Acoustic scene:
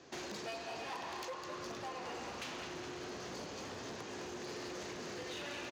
subway station